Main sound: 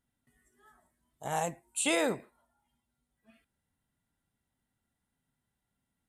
sneeze